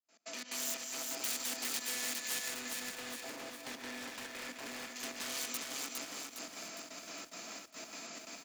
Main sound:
slide rail